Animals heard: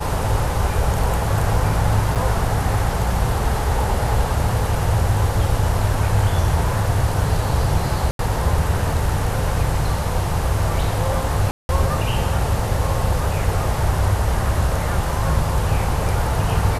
Canada Goose, Veery